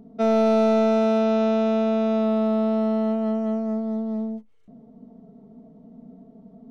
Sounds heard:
wind instrument and woodwind instrument, musical instrument, music